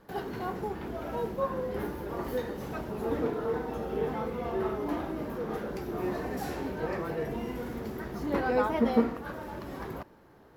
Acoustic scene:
crowded indoor